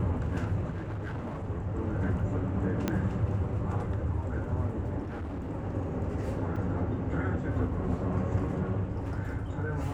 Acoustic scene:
bus